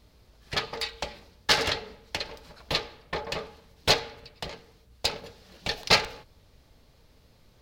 Walking up and down aluminum ladder. Recorded on EVO 4G LTE phone.